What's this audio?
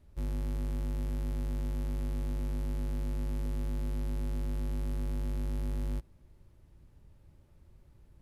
Tascam 246 (Buzz) 2
Induction coil pickup recording of a Tascam 246 four track cassette recorder. Recorded with a Zoom H5 portable recorder and a JrF Induction Coil Pick-up
electronic, experimental, cassette-tape, fx, 4-track, effect, four-track, tascam, soundscape, drone, field-recording, sci-fi, electromagnetic, noise, dark, cassette, abstract, tape-machine, induction-coil